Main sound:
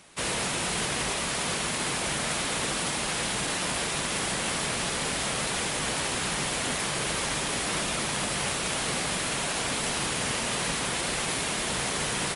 stream or river